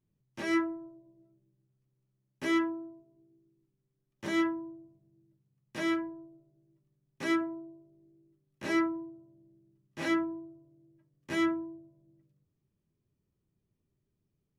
Concrete Cello 06 Arco
The "Concrete Cello" pack is a collection of scraping, scratchy and droning improvisations on the cello focussing on the creation of sounds to be used as base materials for future compositions.
They were originally recorded in 2019 to be used in as sound design elements for the documentary "Hotel Regina" by director Matthias Berger for which I composed the music. Part of the impetus of this sampling session was to create cello sounds that would be remiscent of construction machines.
You can listen to the score here :
These are the close-micced mono raw studio recordings.
Neumann U87 into a WA273 and a RME Ufx
Recorded by Barbara Samla at Studio Aktis in France
bow, Cello, concrete, design, film, imitation, instrument, mono, motor, object, objet-sonore, ponticello, quartet, raw, score, scrape, sound, string, sul